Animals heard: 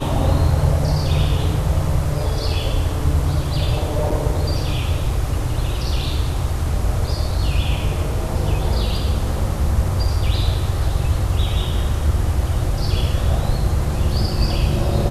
Red-eyed Vireo